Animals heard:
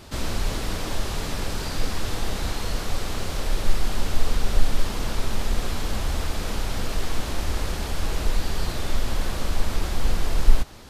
Eastern Wood pewee